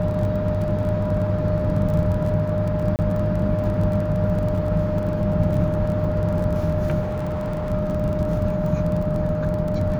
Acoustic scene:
car